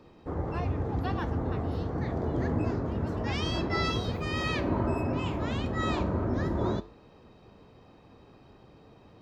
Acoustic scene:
residential area